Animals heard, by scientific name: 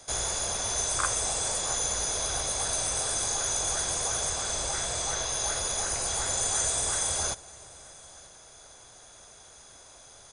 Leptodactylus notoaktites, Phyllomedusa distincta